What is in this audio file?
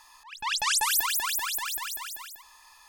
Generated sound effect
fx, sound-effect, game-sound, sfx, game-effect